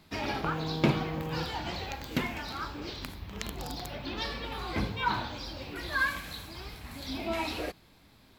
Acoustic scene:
park